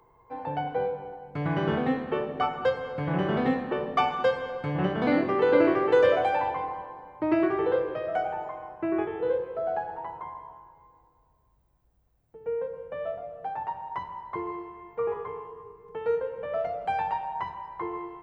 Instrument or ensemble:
solo piano